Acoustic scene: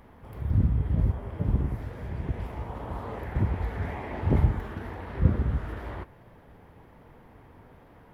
residential area